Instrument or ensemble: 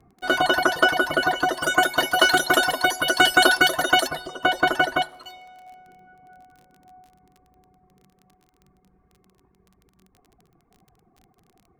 dan tranh